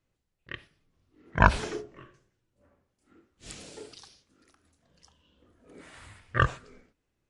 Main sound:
pig oink